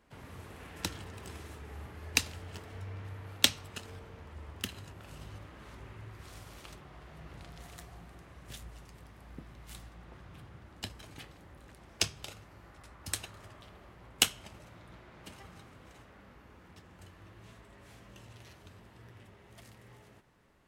date: 2010, 21th Feb.
time: 03:00 PM
place: via Buonriposo (Palermo, Italy)
description: Sound recorded in a house on one side overlooking a fairly busy street and on the other side overlooking a huge garden. This is the sound of a hoe who plows the ground.